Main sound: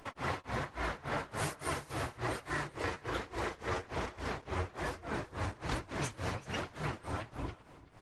truck